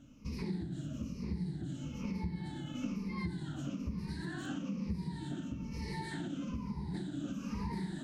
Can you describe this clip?
subwaymusic-NY1994
A group of live performers busking in the NY time square subway station in 94.
Was on my way out when we came across this whole marching band and dance troupe doing their thing, it was huge! After a while we went off looking for the correct exit in the maze of stairs and tunnels of the station.